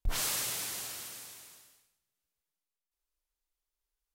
EH CRASH DRUM102
electro harmonix crash drum